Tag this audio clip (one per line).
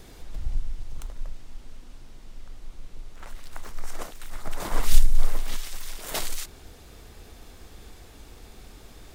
nature
field-recording
mono